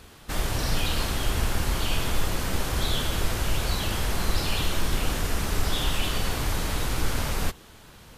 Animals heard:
Red-eyed Vireo